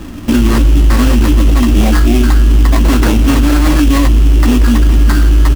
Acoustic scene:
car